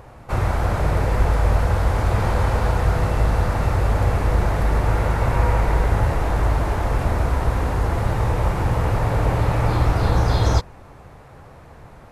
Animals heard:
Ovenbird